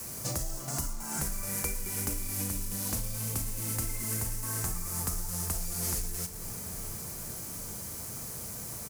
This is an intro i made for my first song. I used FL studio. This is just a first draft and it probably change a lot in te next few days. All feedback and suggestions are very much welcome.
140, bpm, intro, melody, saw, techno, trance